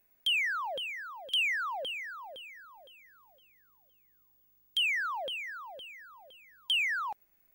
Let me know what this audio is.
Electric Loop
electric, Loop, VirtualDJ